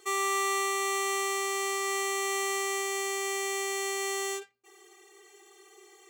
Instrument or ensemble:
harmonica-hohner-super